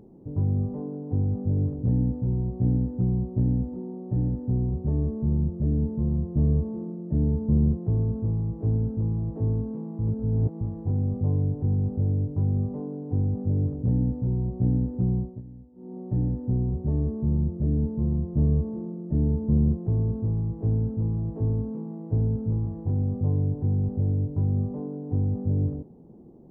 Dark loops 055 simple mix version 2 80 bpm
loop, piano, bpm, dark, bass, 80bpm